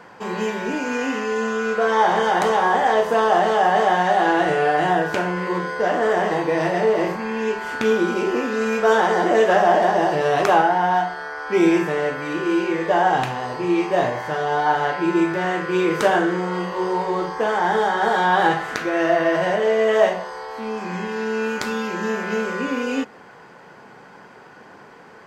Carnatic varnam by Prasanna in Mohanam raaga
Varnam is a compositional form of Carnatic music, rich in melodic nuances. This is a recording of a varnam, titled Ninnu Koriyunnanura, composed by Ramnad Srinivasa Iyengar in Mohanam raaga, set to Adi taala. It is sung by Prasanna, a young Carnatic vocalist from Chennai, India.